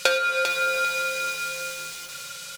45 bells tone sampled from casio magical light synthesizer